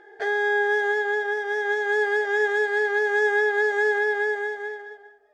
The Erhu is a chinese string instrument with two strings. Used software: audacity